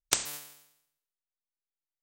A short synthesized spark. From my Sparks sample pack.